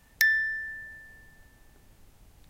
one-shot music box tone, recorded by ZOOM H2, separated and normalized